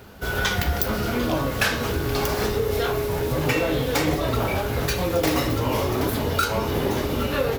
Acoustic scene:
restaurant